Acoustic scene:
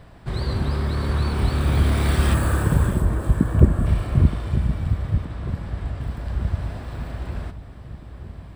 street